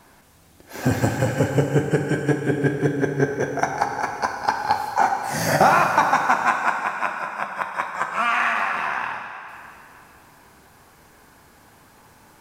Evil Laugh 4
Mad Man Evil Laughing Like A Villain
Bad, Crazy, Deep, Evil, Free, Guy, Halloween, Laugh, Laughter, Villain